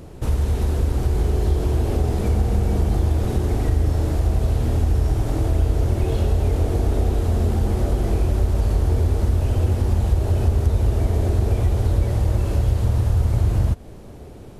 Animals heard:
Red-eyed Vireo